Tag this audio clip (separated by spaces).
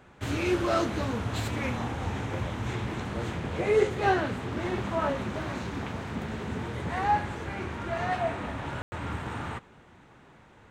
atmospheric binaural cars city field-recording street-noise street-recording